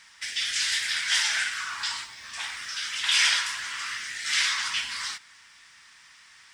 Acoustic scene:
restroom